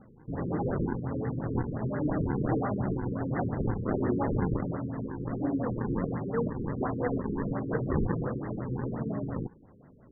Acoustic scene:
crowded indoor